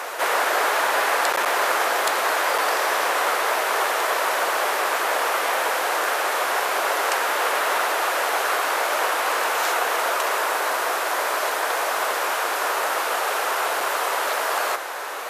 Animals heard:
Black-throated Blue Warbler